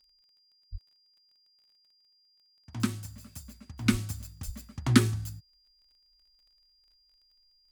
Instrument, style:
drum kit, neworleans